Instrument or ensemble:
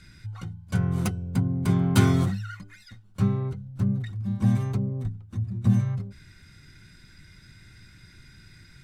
acoustic guitar